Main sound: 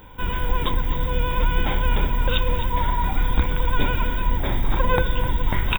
mosquito